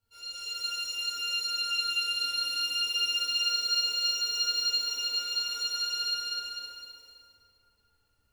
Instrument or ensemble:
violin